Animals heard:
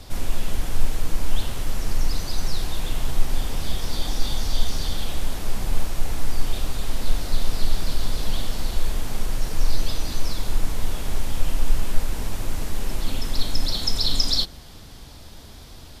Chestnut-sided Warbler, Ovenbird, Red-eyed Vireo